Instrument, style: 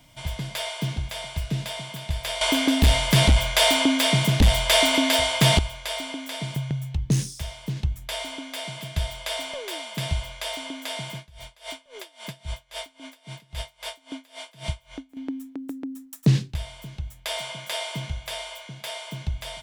drum kit, afrocuban